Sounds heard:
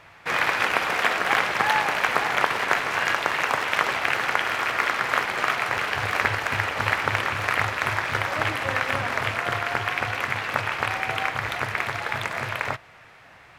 applause, human group actions